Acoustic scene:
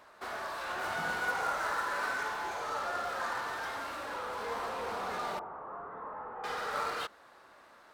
crowded indoor